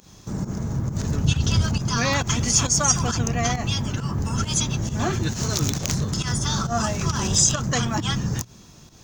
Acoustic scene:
car